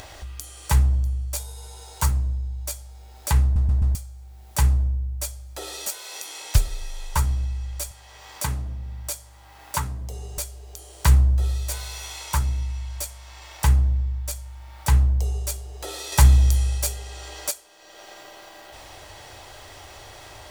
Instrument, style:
drum kit, rock